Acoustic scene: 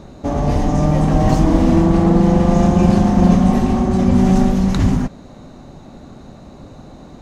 bus